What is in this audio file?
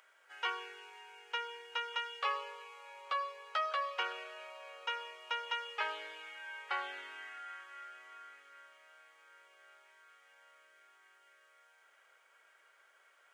a soothing song
This is a short, soft, relaxing song i made on my keyboard that i composed myself.
song, calm, mellow, a, relaxing, gentle, piano, soothing, soft, rhythm